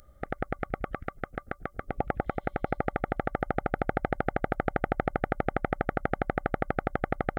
Underwater contact-mic recording of bubbles coming out of my son's toy fishing pole in the bathtub